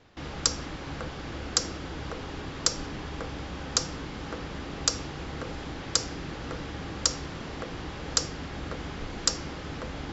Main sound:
valve